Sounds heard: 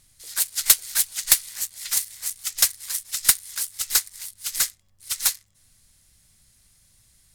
rattle (instrument), percussion, musical instrument, music